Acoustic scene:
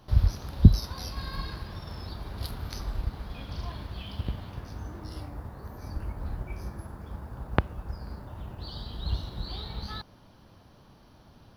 park